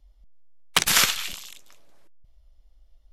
platzender Kopf
pretty clean(a little noise in the end);
exploding head with blood and some brainpieces exiting the head and hitting a wall/floor;
blood, bone, break, breaking, explode, exploding, explosion, head